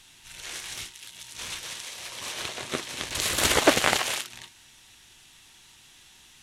plastic!!!
Do you have a request?